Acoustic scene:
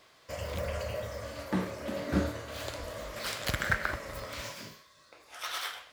restroom